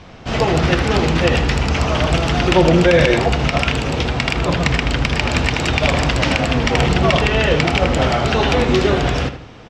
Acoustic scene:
crowded indoor